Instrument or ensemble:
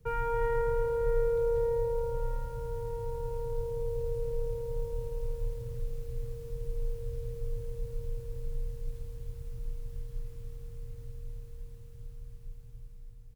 grand piano